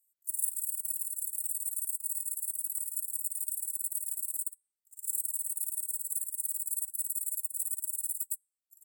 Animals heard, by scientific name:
Calliphona koenigi